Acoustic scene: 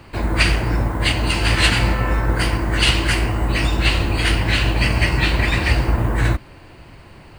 park